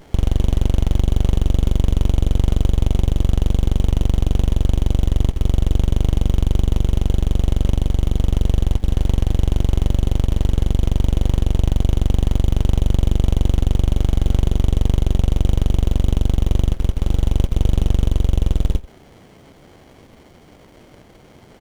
Strong cricket call in foreground, dogs barking in the distance. Sennheiser MKH60 + MKH30 into Shure FP24 preamp, Edirol R09 recorder
cricket, south-spain, nature, spring, field-recording, night, insects